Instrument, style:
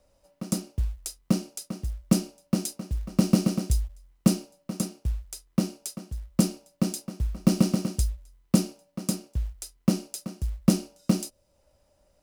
drum kit, funk